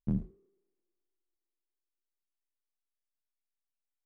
Tonic Electronic Tom
This is an electronic tom sample. It was created using the electronic VST instrument Micro Tonic from Sonic Charge. Ideal for constructing electronic drumloops...
electronic, drum